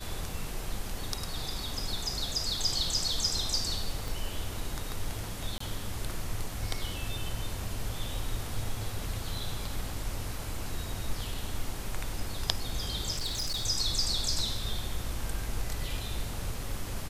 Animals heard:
Black-capped Chickadee, Blue-headed Vireo, Hermit Thrush, Ovenbird